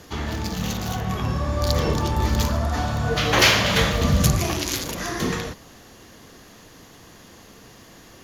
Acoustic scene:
cafe